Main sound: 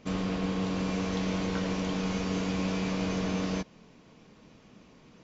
pump